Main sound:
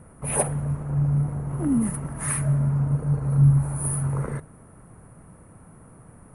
cat meow